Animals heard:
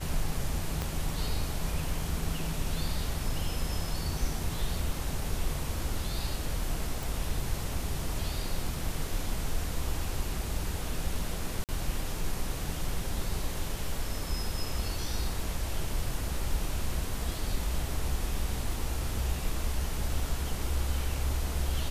Black-throated Green Warbler, Hermit Thrush, Scarlet Tanager